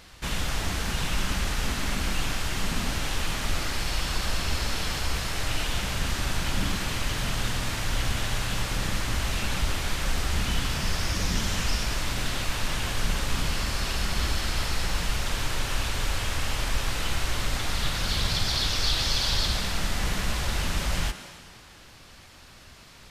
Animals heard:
Northern Parula, Ovenbird, Pine Warbler, Red-eyed Vireo